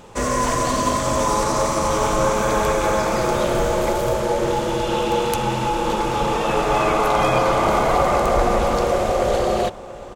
Forest jungle nature dark Atmo
Ghost, Movie, Outdoor, Birds, nature, Strange, Fantasy, ambience